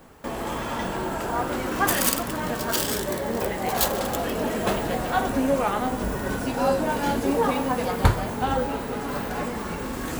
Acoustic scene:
cafe